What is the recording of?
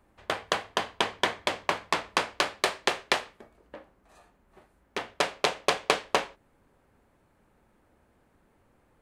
metalworking.hammer 2
hammer noise rumble metal metalworking knock rap clatter thumb tap repair construction builder elector
tap, rap, clatter, hammer, thumb, elector, repair, knock, construction, noise, builder, metal, rumble, metalworking